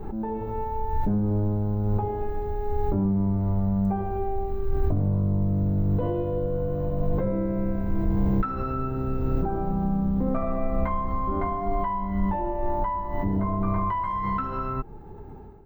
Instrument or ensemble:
solo piano